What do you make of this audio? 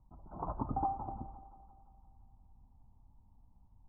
Falling logs in a woodshed 01
Falling logs in a woodshed
Recorded with digital recorder and processed with Audacity